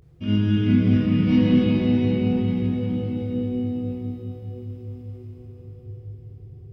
Tremolo and twang guitar #6
A little guitar chord move in Ab minor with tremolo
guitar, minor, tremolo, twang